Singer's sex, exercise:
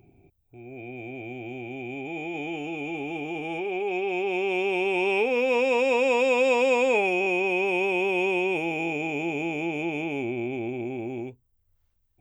male, arpeggios